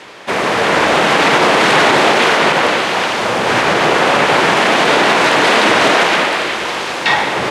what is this
Southsea shore. Recorded with Zoom H4n
lapping, water